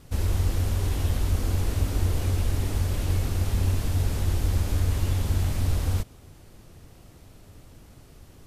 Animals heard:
Red-eyed Vireo